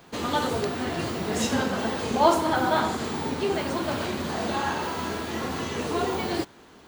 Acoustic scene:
cafe